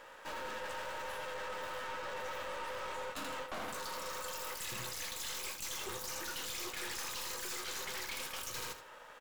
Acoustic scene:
restroom